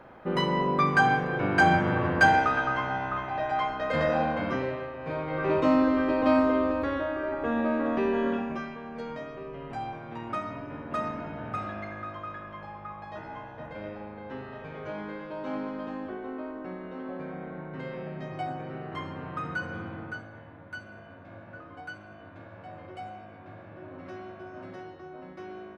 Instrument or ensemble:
solo piano